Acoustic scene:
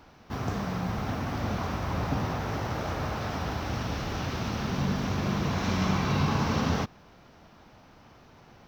residential area